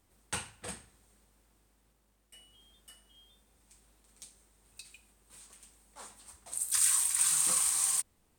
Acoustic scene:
kitchen